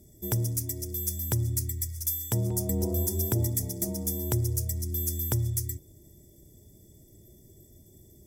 church beats
beat, church